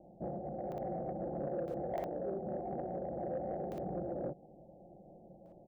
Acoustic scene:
residential area